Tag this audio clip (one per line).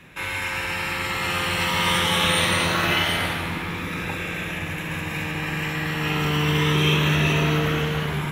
pass
snowmobiles
by
distant